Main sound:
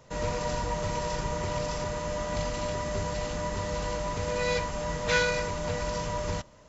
slide rail